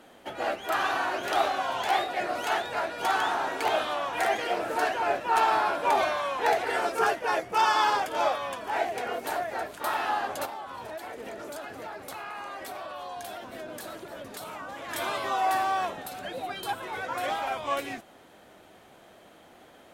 Protests in Chile 2019 Protesters singing "Piñera asesino igual que Pinochet" in Plaza de la dignidad. December 13, 2019.